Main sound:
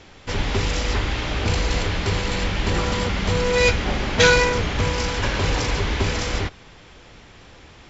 slide rail